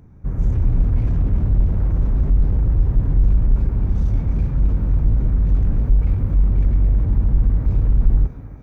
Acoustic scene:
car